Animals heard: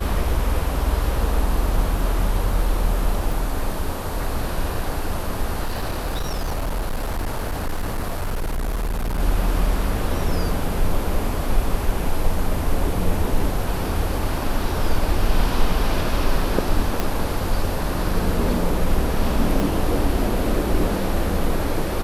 Hawaii Amakihi